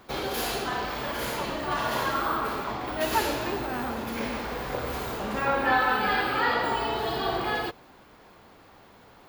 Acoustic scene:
cafe